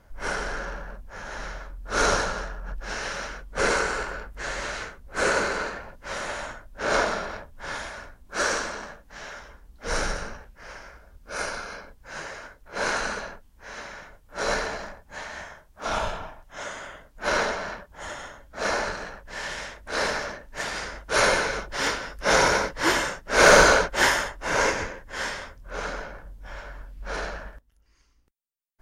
Man breathing - 3
A man breathing deeply.
Recorded with an Alctron T 51 ST.
{"fr":"Respiration Masculine - 3","desc":"Un homme respirant profondément.","tags":"respiration masculine homme humain corps efforts sport"}
body, human, sport, efforts, breathing, man, masculine